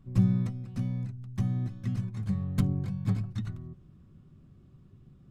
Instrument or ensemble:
acoustic guitar